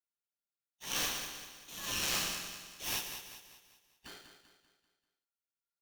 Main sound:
sniff